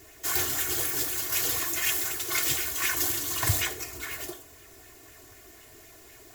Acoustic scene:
kitchen